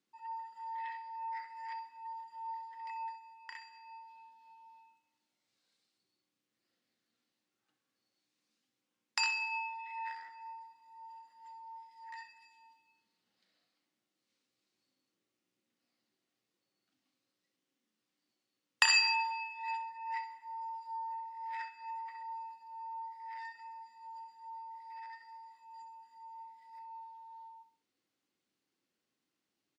Sound of a tibetan singing bowl for meditation